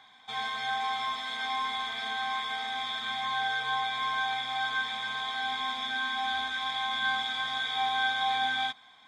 harmonizing fire alarms
Somebody set off the fire alarm, and, as I was running down the stairs, I heard something beautiful.